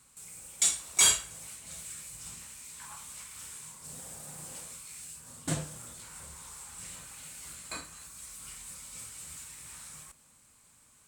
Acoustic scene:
kitchen